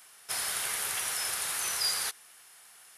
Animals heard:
Red-winged Blackbird